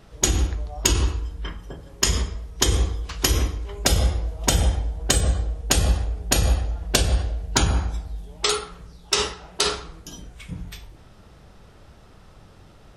Cincel1WAV
A construccion worker hiting bricks with a chisel
bricks, chisel, construccion-worker